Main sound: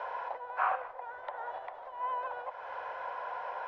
mosquito